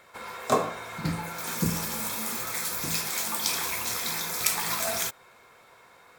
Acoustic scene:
restroom